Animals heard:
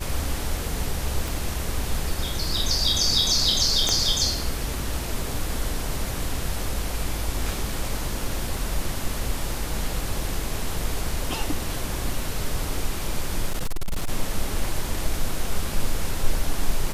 Ovenbird